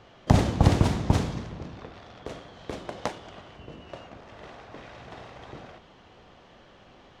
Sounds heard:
fire, fireworks, explosion